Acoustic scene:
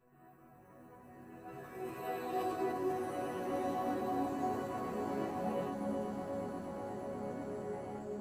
street